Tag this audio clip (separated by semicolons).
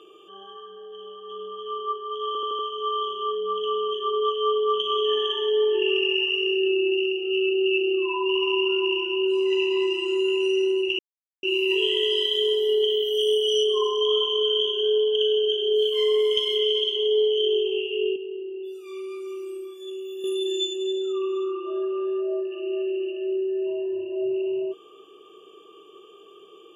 creepy; scary; nightmare; horror; music; haunted; background; ghost; spooky; suspenseful; suspense